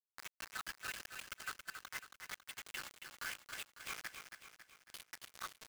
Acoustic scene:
car